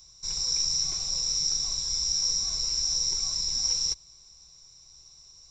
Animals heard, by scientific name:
Physalaemus cuvieri